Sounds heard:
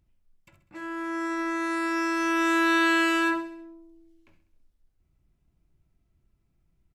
bowed string instrument, musical instrument, music